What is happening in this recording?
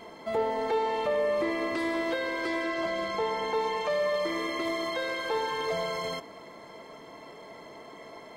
Piano,the original song is called fleur de feu.
original, fleur, called, piano, song, de